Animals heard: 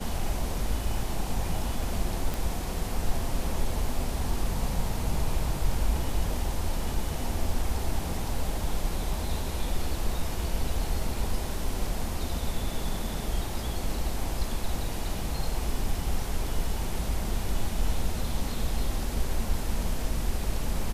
Ovenbird, Red-breasted Nuthatch, Winter Wren